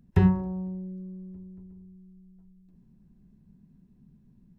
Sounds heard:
bowed string instrument, musical instrument, music